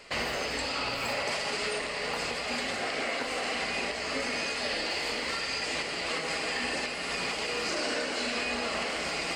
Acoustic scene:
subway station